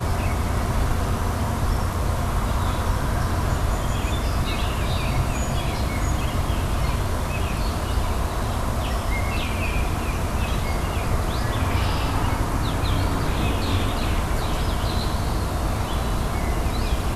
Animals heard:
American Robin, Northern Flicker